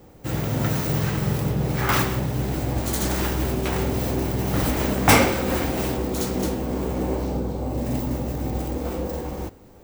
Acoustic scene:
elevator